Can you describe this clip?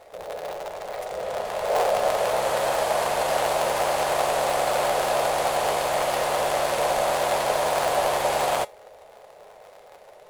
Stove Overhead Fan (High)
Stove overhead fan on high
fan, high, kitchen, overhead